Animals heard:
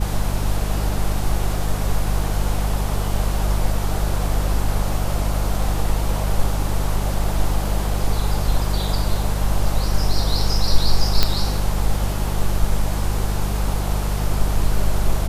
Common Yellowthroat, Ovenbird